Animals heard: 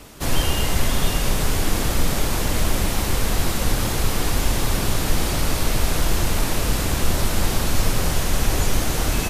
Hermit Thrush